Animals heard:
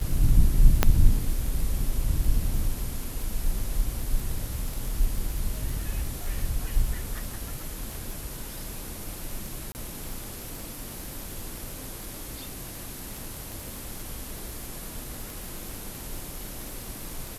Hawaii Amakihi, House Finch